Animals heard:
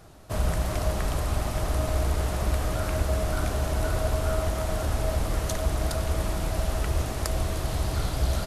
American Crow